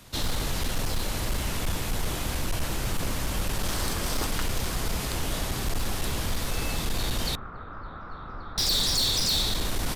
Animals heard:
Hermit Thrush, Ovenbird